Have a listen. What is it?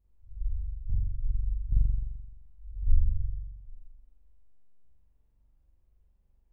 rumble caused by fumble on a zoom
deep, rumble, rumbling